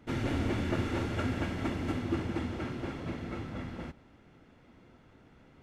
Ambience from Buchheim, Köln on a calm night. There comes an ambulance on the distance, a bit of traffic, a plane passes by close and also a train.